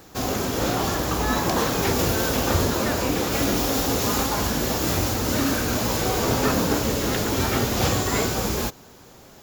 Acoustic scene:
restaurant